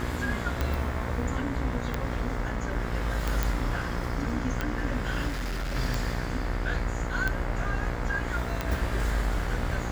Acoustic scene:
bus